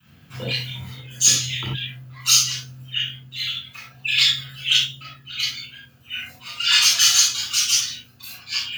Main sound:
cough